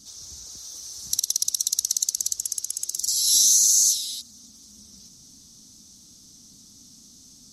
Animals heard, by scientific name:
Magicicada cassini